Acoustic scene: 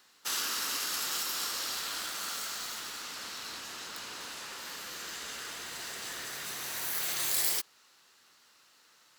street